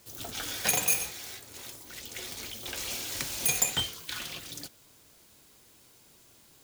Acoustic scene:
kitchen